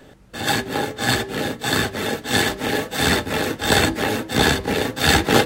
A person that is busy sawing into a piece of wood for a project. This sound can also be used for a weird scraping sound.